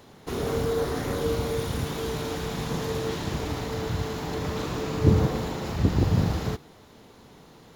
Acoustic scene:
street